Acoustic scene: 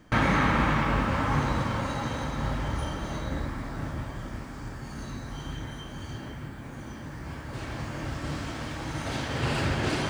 street